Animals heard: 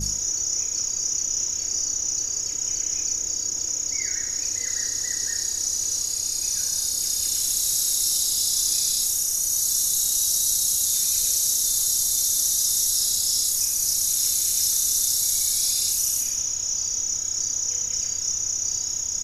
Black-faced Antthrush, Buff-breasted Wren, Buff-throated Woodcreeper, Gray-fronted Dove, Striped Woodcreeper